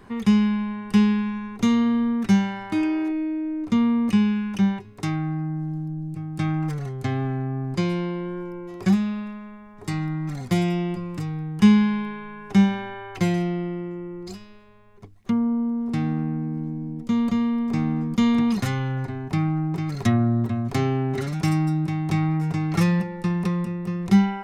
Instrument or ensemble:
acoustic guitar